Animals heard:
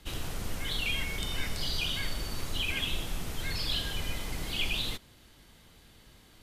Black-throated Green Warbler, Red-eyed Vireo, White-breasted Nuthatch, Wood Thrush